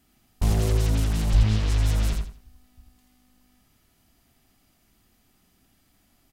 BassSynthLeft 1 in A
Bass Sample Mono (Left of the Stereo), created with Triton LE 2 Step Bass with LFO.
Bass, Dubstep, LFO